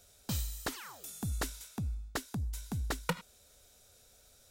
Drums loop 160BPM-01
160bpm, drums